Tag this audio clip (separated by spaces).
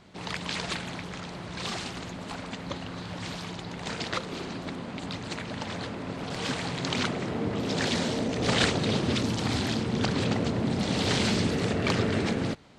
field-recording road-trip summer travel vacation washington-dc